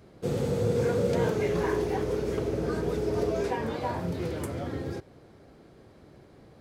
120731 Venice AT Vaporetto F 4824
A Venetian vaporetto, or water-bus, leaving a station and proceeding down the canal, recorded from inside, featuring tourists talking in many languages, motor and docking noises.
These are some recordings I did on a trip to Venice with my Zoom H2, set to 90° dispersion.
They are also available as surround recordings (4ch, with the rear channals at 120° dispersion) Just send me a message if you want them. They're just as free as these stereo versions.